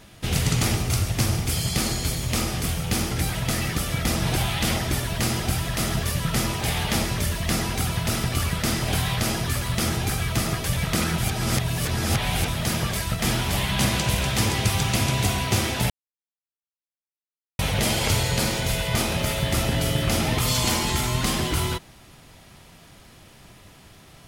Rise-of-Mankind
I created these perfect loops using my Yamaha PSR463 Synthesizer, my ZoomR8 portable Studio, and Audacity.
My Original Music can be found here: